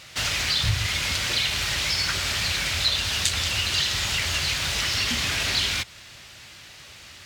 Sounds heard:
rain, water